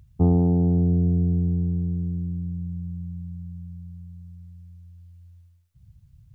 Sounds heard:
bowed string instrument, musical instrument, music